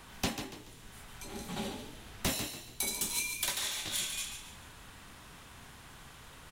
Various sounds from around my kitchen this one being dishes rattling
crash, dishes, kitchen